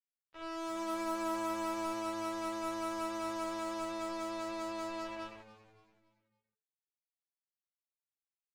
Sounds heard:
bowed string instrument, musical instrument, music